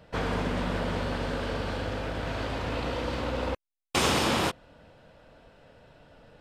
Sounds of a construction site at which an excavator is king.
excavator, steam, vehicle, grapple, engine, bucket, caterpillar, cylinder, heavy-equipment, bulldozer, loader, truck, hydraulic, construction-site, shovel